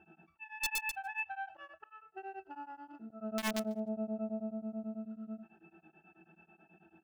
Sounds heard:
wind instrument and woodwind instrument, musical instrument, music